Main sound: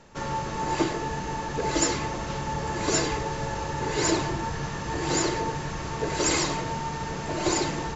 slide rail